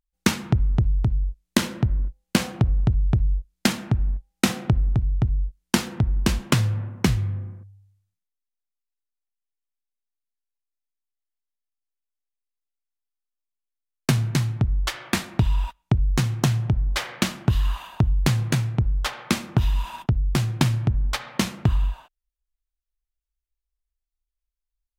Time of the season Parte A
Drum Part A of "Time of the Season" made with my trusty elektron machinedrum uw
Drums, Electronic, elektron